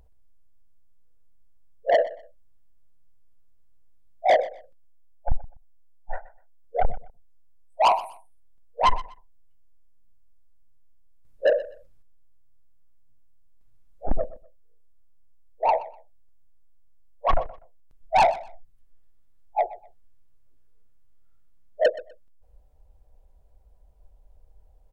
Swinging a Large Knife or Sword
Various sword or knife swipes. Recorded on MAONO AU-A04TC; literally created by swinging a short, sharp sword.
Action, Battle, Draw, Fantasy, Fast, Fight, Horror, Knife, Medieval, Sci-Fi, Sharp, Swing, Swish, Swoosh, Sword, Swords, Weapon